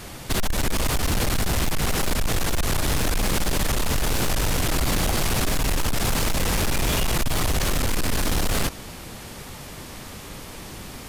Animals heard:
Hermit Thrush